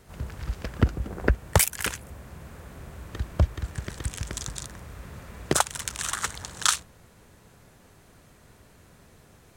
snatching snake eggs
a baby snake hatches only to find itself the meal of an owl
crack, snake, egg-snatch, egg, owl